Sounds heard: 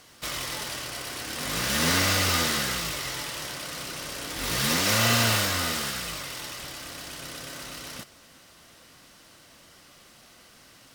motor vehicle (road), vehicle